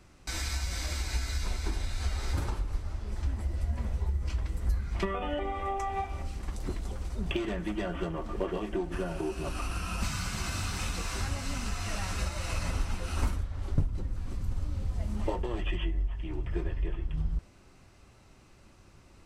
the first Underground (Capital of Hungary) 2
This record sounds are the first underground of Europe. (Hungary, Budapest)